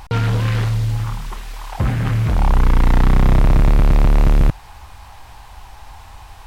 res out 07
In the pack increasing sequence number corresponds to increasing overall feedback gain.
feedback-system, chaos, computer-generated, synth, neural-oscillator